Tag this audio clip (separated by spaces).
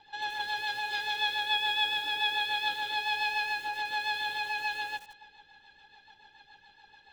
shrill violin